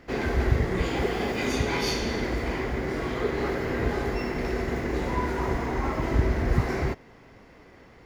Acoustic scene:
subway station